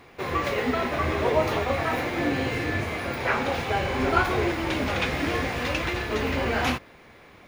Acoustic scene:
crowded indoor